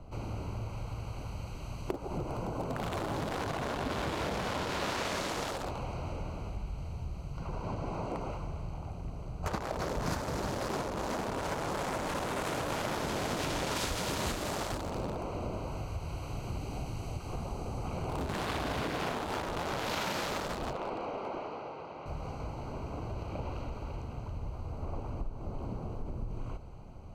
Thailand ocean waves crashing on beach cu frothy delicious
Thailand ocean waves crashing on beach close frothy delicious